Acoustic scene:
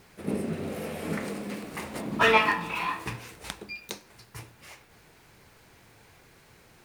elevator